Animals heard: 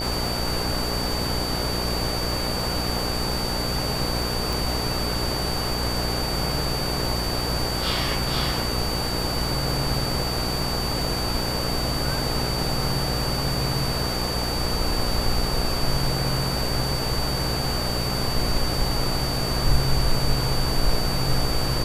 Steller's Jay